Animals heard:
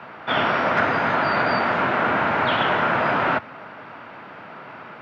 Black-throated Green Warbler, Blue-headed Vireo